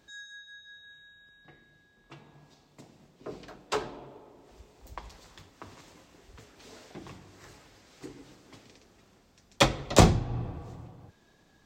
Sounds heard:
bell ringing, door open close, footsteps